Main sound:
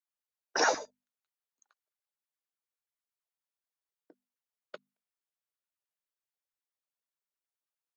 cough